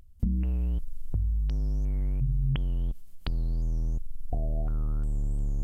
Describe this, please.
SH-5-260 088bpm
Sample and Hold + VCF and manual filter sweeps
analog, filter, hold, roland, sample, sh-5, synthesizer, vcf